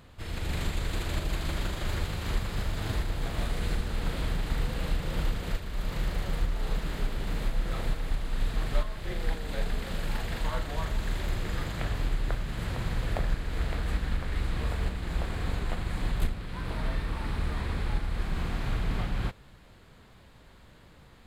Charing Cross, taxis outside
field-recording, atmosphere, london, general-noise, background-sound, ambiance, ambience, ambient, soundscape, city